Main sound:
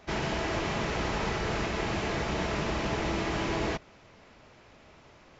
fan